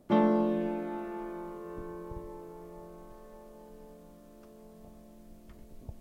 Me and a friend were allowed access into our towns local church to record their wonderful out of tune piano.
ambience, ambient, atmosphere, cathedral, church, field-recording, prague